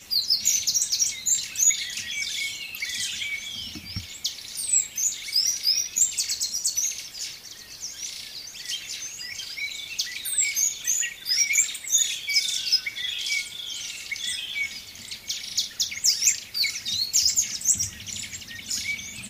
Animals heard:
Amethyst Sunbird, White-browed Robin-Chat, White-browed Sparrow-Weaver